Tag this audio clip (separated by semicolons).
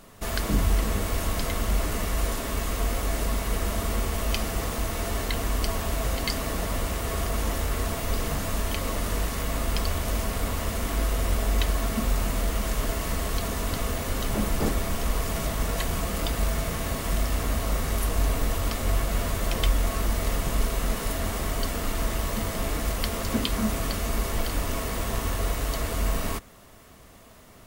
Node; Path; Wireless; Optical; Trail; Battery; Wimax; Band; Xatamine; Atmospheric; Reluctor; Jitter; Wifi; Beam; T1xorT2; Dual; Lens; Synchronous; Iso; Channel; NOx; Fraser; SOx; c; Actroid; T2; COx